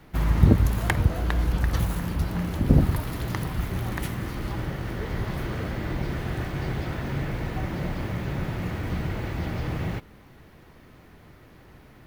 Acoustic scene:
residential area